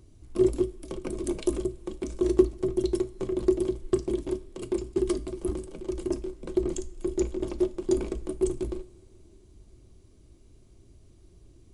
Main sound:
drip